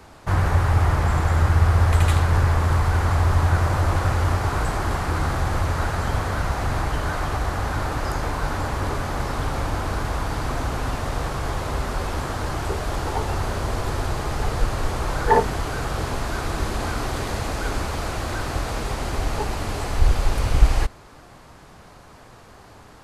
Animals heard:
American Crow, Black-capped Chickadee